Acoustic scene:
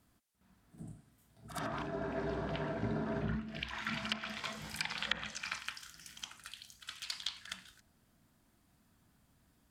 restroom